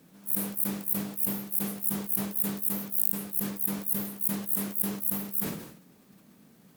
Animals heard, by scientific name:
Zeuneriana abbreviata